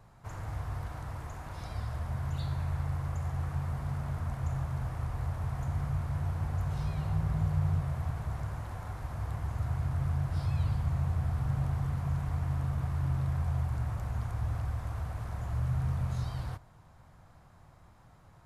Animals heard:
Gray Catbird, Northern Cardinal